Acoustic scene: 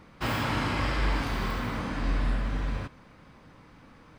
street